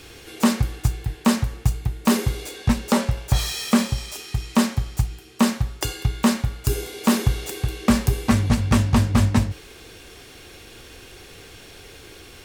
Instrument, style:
drum kit, rock